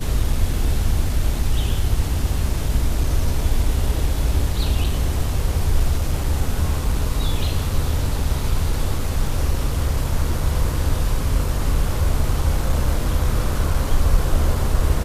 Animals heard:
Blue-headed Vireo, Ovenbird